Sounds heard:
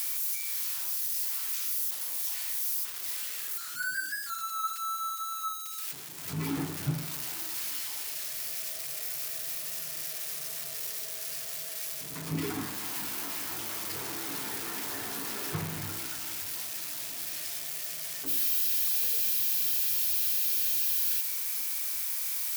running water, toilet flushing